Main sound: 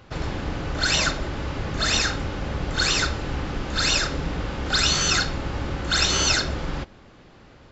slide rail